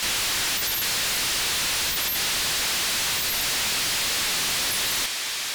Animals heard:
Dusky Flycatcher, Mountain Chickadee, Red-breasted Nuthatch